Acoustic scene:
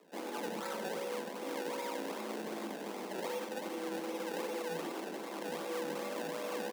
cafe